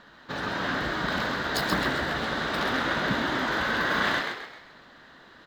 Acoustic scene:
street